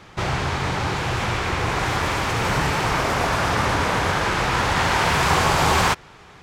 traffic light from 3rd floor window or balcony NYC, USA
or, window, light, 3rd, from, NYC, balcony, traffic, floor, USA